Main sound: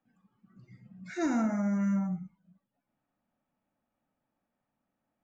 sigh